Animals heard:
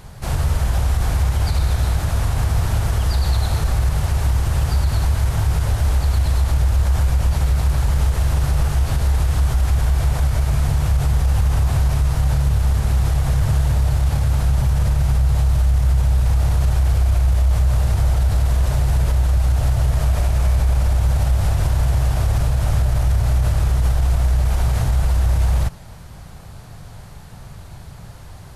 American Goldfinch